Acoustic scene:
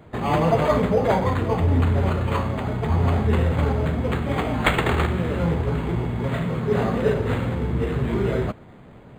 cafe